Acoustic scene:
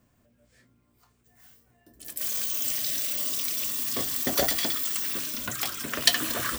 kitchen